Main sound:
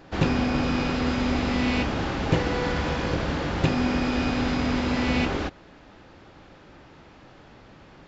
slide rail